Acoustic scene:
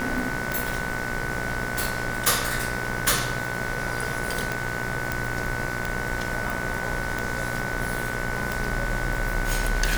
restaurant